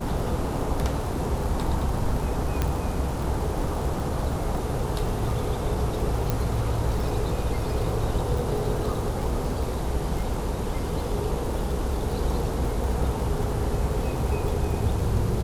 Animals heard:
Red-winged Blackbird, Tufted Titmouse